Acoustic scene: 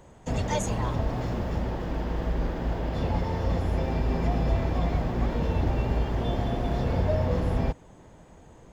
car